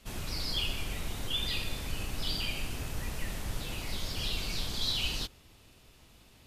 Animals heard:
Ovenbird, Red-eyed Vireo